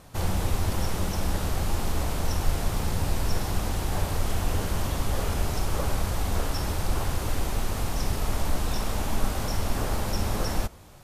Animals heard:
Red Squirrel